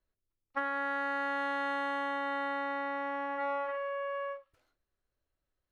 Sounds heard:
wind instrument and woodwind instrument, musical instrument, music